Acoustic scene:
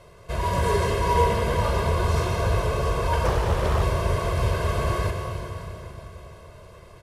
subway station